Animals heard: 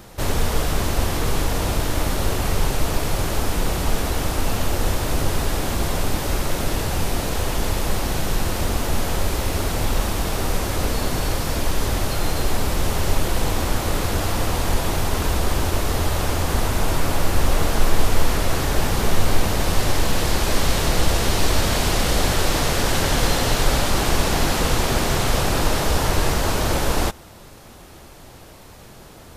Black-throated Green Warbler